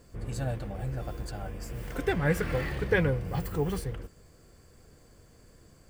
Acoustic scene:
car